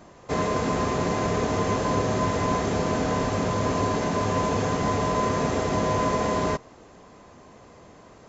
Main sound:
fan